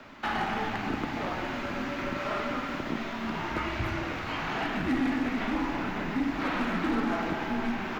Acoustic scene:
crowded indoor